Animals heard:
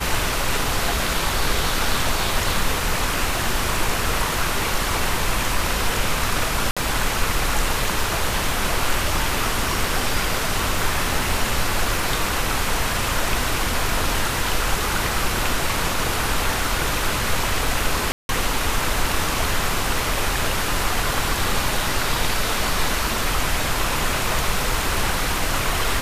Black-throated Green Warbler, Ovenbird